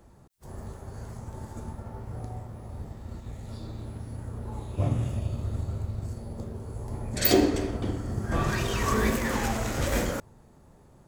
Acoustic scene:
elevator